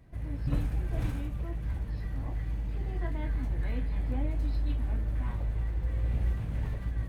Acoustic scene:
bus